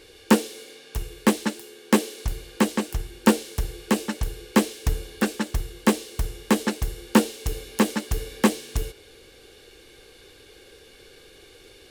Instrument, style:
drum kit, rock